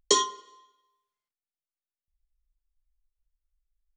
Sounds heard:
cowbell, bell